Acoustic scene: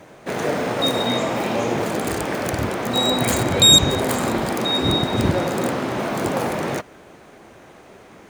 subway station